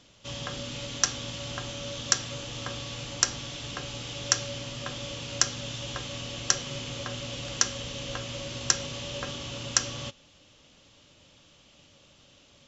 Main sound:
valve